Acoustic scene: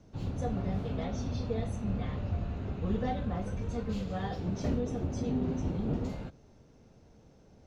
bus